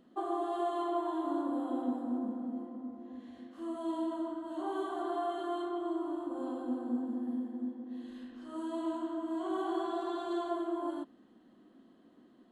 echoey wordless female vocal
Me singing ahhh. Lots of verb.
Recorded using Ardour with the UA4FX interface and the the t.bone sct 2000 mic.
You are welcome to use them in any project (music, video, art, etc.). If you would like me to hear it as well, send me a link in a PM.
More vocal clips from this song coming soon.